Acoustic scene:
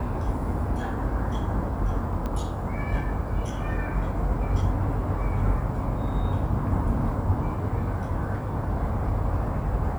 residential area